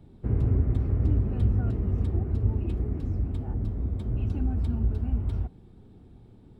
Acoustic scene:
car